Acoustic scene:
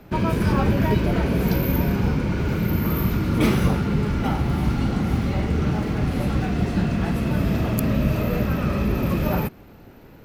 subway